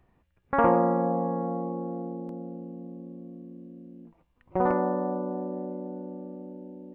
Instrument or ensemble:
electric guitar